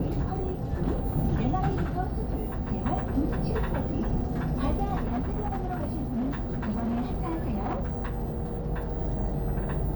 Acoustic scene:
bus